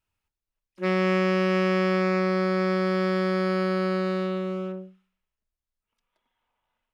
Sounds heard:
wind instrument and woodwind instrument, musical instrument, music